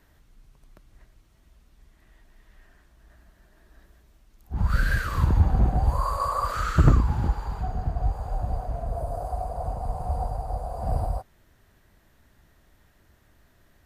Wind long
wind breeze swoosh air gust